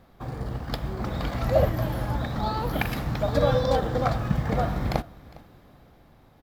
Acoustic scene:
park